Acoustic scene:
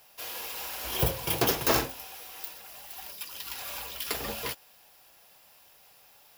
kitchen